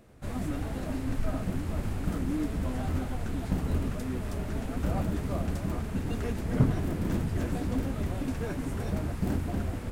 in the Metro ambience
Sample recorded with ZOOM H4 in one the metro line nr13.
france, metro, recording, ambience